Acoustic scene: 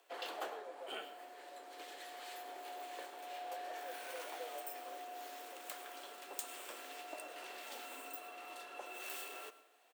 subway